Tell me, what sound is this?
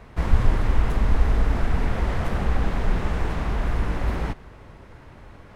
Cannock Soundscape.
Recorded on 12/05/2020 at 1pm.
ambiance, ambience, ambient, cannock, cannocksoundscape